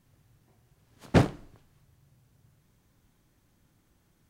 Large duffel bag drop
Here is the glorious loud thump of a full duffel bag being dropped against the ground. Raw audio, unprocessed.